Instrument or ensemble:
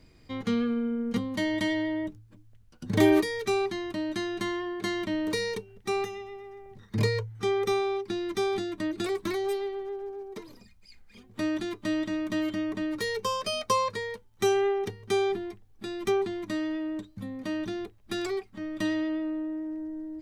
acoustic guitar